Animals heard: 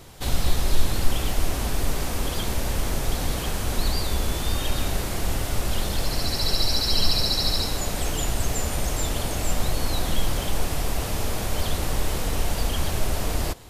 Blackburnian Warbler, Eastern Wood pewee, Ovenbird, Pine Warbler, Red-eyed Vireo